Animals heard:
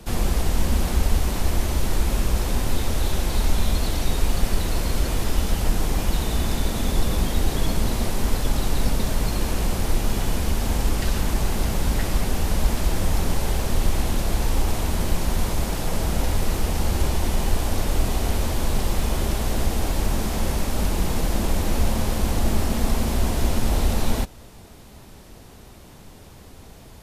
Ovenbird, Red-breasted Nuthatch, Winter Wren